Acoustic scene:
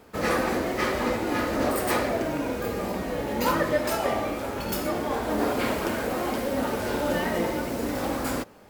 restaurant